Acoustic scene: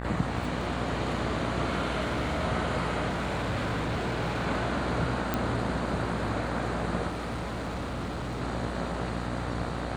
street